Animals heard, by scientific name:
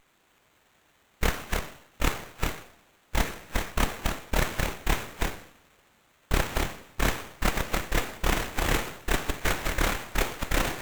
Platycleis albopunctata